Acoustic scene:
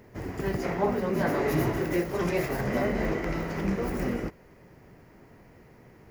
crowded indoor